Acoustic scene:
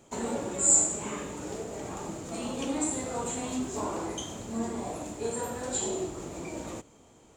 subway station